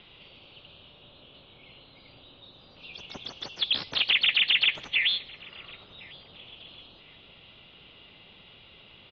Sounds almost like a computer-game sequence, quite amazing call they have. This bird recording is done using a SONY D-50 and Audio Technica microphones attempting a binaural positioning.
6am, beekbergen, binaural, bird, birds, chaffinch, chorus, coelebs, dawn, dawnchorus, early, europe, field, field-recording, forest, fringilla, holland, morning, nature, nature-sound, naturesound, netherlands, recording, six, spring, tit, veluwe